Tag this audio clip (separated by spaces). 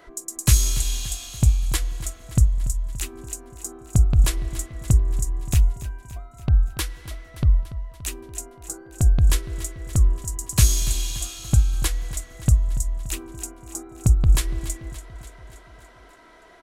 2016 Hip bass beat drum free hard hop instrumental kick loop new random rap snare trap